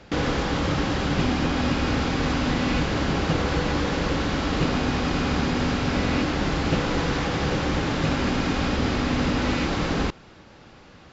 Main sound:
slide rail